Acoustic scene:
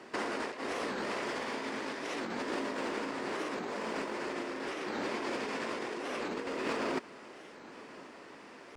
street